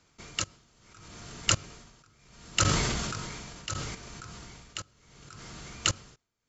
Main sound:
valve